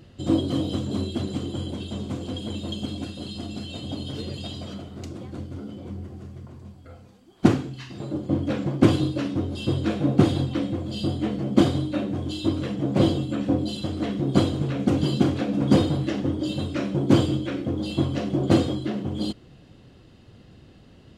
BR 051-1 VN ChamMusic
Cham music and dances.
This is a file recorded in Vietnam in October 2008, in which you can hear the traditional music and dances of Cham people.
Recorder : Boss Micro BR.
music, culture, people, Vietnam, instruments, cham, drums, dance, voices, traditional, ethnic